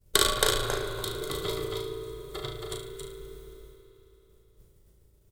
Tin can hitting the ground and rolling to a stop